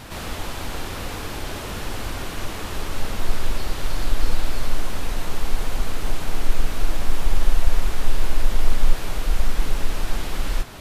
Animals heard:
Ovenbird